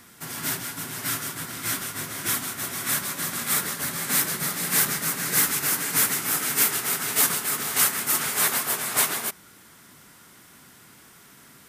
Steam train sound effect
Spoiler alert - From the description, you might be led to believe that this is the sound of an old steam engine slowly chugging its way past you, under a bridge or through an old station. In fact, it is actually the sound of me scrubbing a textured shower-room floor. Nothing more, nothing less.
engine, foley, historic, iron, locomotive, passenger-train, passing, rail, rail-road, railroad, rail-way, soundeffect, steam, steam-locomotive, steam-train, train, trains